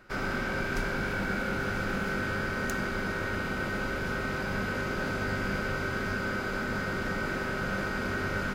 ambiance in biology lab, with noise of a deep freezer and a couple growth chambers. Higher sound levels are from the open freezer, lower ones when the door is closed / ambiente de laboratorio, la mayoría de sonidos provienen de un ultracongelador y camaras de cultivo
laboratory, relay